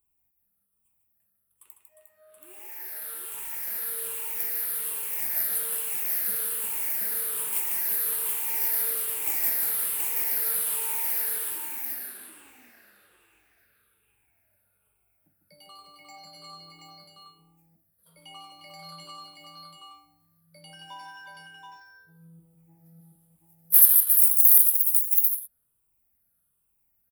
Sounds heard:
keychain, phone ringing, vacuum cleaner